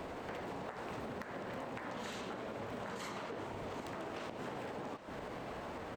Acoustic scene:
crowded indoor